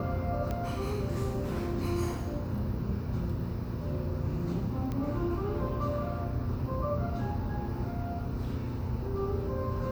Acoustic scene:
cafe